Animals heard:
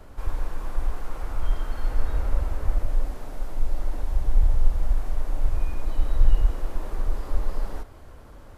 Hermit Thrush, Northern Parula